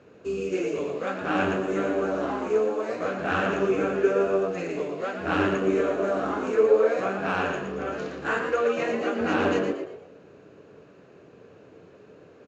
GOLDEN GRAIN Vocals
A collection of samples/loops intended for personal and commercial music production. For use
All compositions where written and performed by
Chris S. Bacon on Home Sick Recordings. Take things, shake things, make things.
Folk, rock, percussion, looping, guitar, drums, acoustic-guitar, drum-beat, beat, vocal-loops, acapella, original-music, indie, loop, synth, Indie-folk, free, samples, melody, loops, bass, voice, whistle, piano, harmony, sounds